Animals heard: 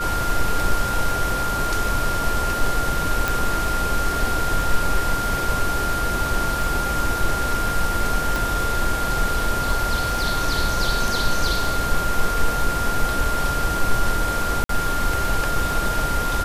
Ovenbird